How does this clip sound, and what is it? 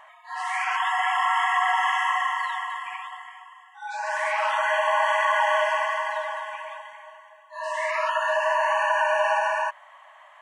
ambient, tense soundscapes and rumbles based on ambient/soundfield microphone recording inside a running train.
ambience, atmosphere, cinematic, dark, eerie, electronic, intro, metro, noise, processed, reverb, rumble, sci-fi, soundscape, strange, subway, theatre, train